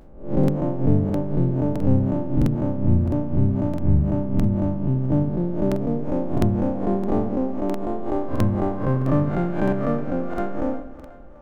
plucked harp
harp, stringed, plucked-harp, electronic